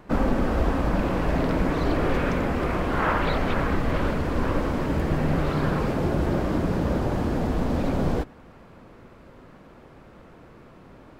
outdoors ambient near airport plane hum
near, airport, ambient, hum, plane